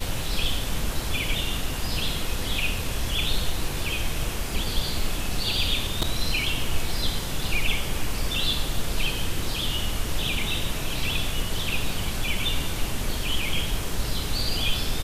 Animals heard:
Eastern Wood pewee, Red-eyed Vireo